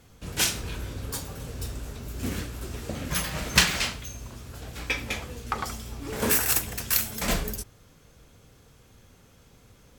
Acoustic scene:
restaurant